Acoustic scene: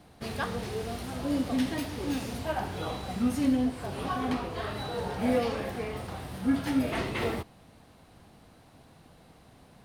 restaurant